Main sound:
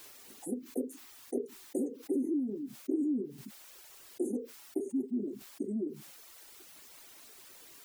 throat clearing